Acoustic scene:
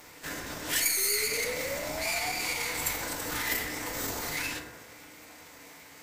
residential area